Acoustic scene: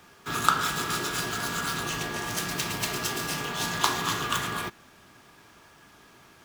restroom